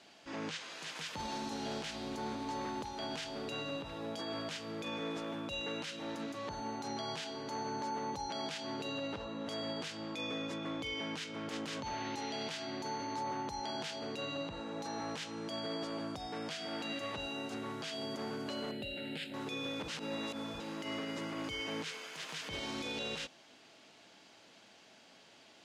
Good Vibe Background Music
Some vibey music for you to use.
lo-fi, music, vibes, percs, hiphop, hip-hop, percussion-loop, free, loops, beat, garbage, loop, rubbish, song, cc, beats, quantized, lofi, groovy